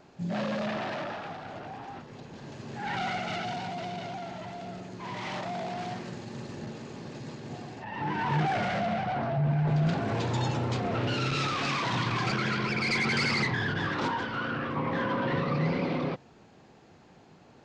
Fast Car Drive
Persecucion en coche,velocidad,frenazos,...
passing-by, drive, fast, car